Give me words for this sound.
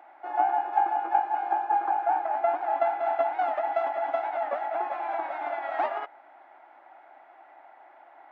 This is a 16 Bar Loop. The last 2 Bars offer the use for a bridge or a slicing ( even the complete Loop can be rearranged ( Step Sequenced, Gatede or whatever ) .... It´s a fundamental Part of an acutal DnB Project i finished...